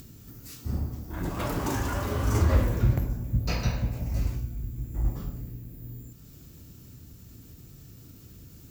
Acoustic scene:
elevator